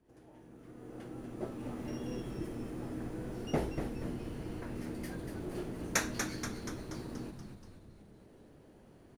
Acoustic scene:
cafe